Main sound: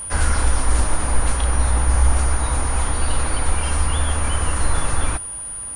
bird chirp